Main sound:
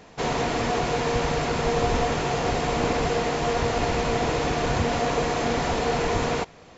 fan